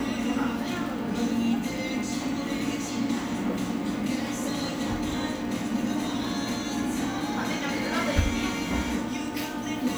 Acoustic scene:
cafe